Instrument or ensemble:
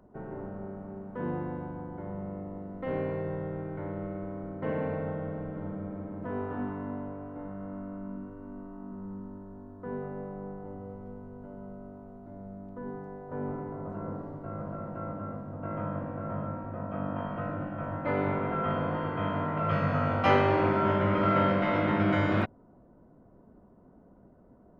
solo piano